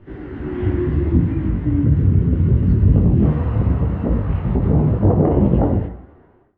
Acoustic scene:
street